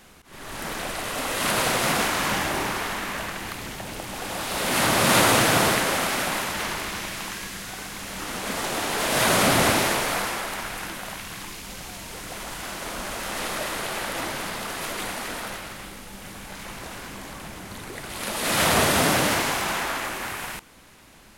Son de la mer Méditerranée. Son enregistré avec un ZOOM H4N Pro et une bonnette Rycote Mini Wind Screen.
Sound of a Mediterranean Sea. Sound recorded with a ZOOM H4N Pro and a Rycote Mini Wind Screen.
sea, seaside, mediterranean, south-of-france, waves, wave